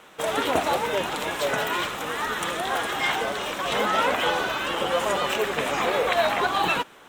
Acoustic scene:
park